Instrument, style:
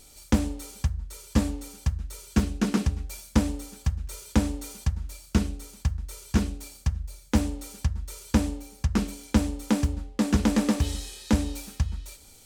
drum kit, dance